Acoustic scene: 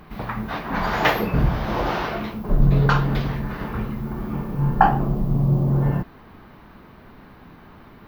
elevator